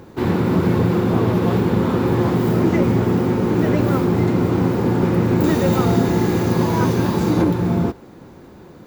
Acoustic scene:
subway